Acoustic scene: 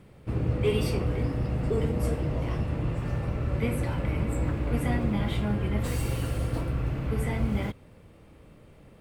subway